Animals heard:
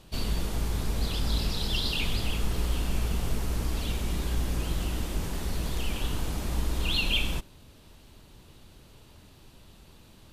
Indigo Bunting, Mourning Warbler, Red-eyed Vireo